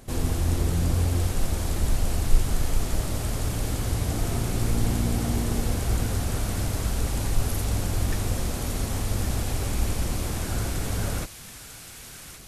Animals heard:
American Crow